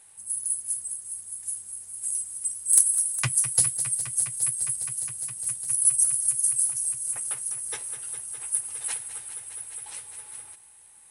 chains echo hall
I made this as jump point for another sound for a foley project for a movie. This was made using a number of chain dog leashes and my mxl mic along with an echo chamber affect in my sound editing software.